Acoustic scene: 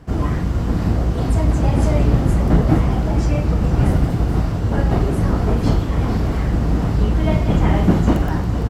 subway